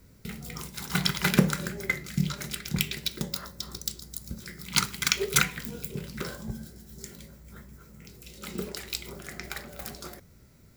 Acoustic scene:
restroom